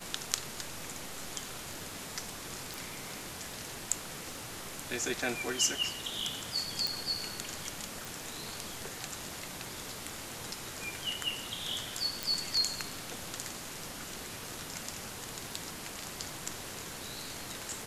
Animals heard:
Apapane